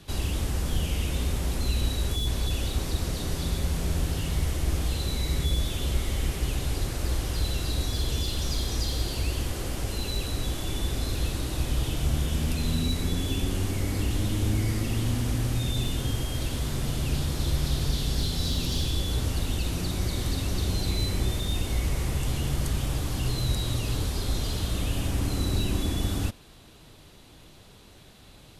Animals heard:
Black-capped Chickadee, Ovenbird, Red-eyed Vireo, Veery